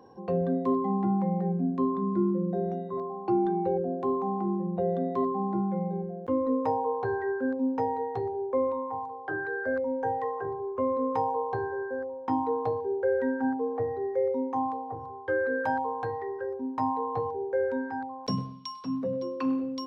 RMR Morphagene Reels 122220 Mallet Flux 01 80 BPM
A collection of 80 BPM samples for Morphagene using Native Instruments Mallet Flux.